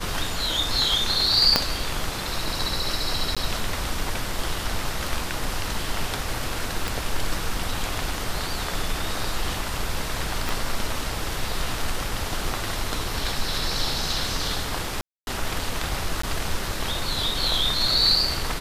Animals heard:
Black-throated Blue Warbler, Brown Creeper, Eastern Wood pewee, Ovenbird, Pine Warbler